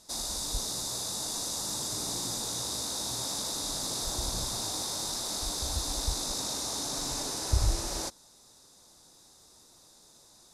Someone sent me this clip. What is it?
Korea Seoul Crickets Some Traffic
seoul, rural, field-recording, cricket, crickets, daytime, korea, cicada, southkorea, south-korea, insects, korean, chirping, city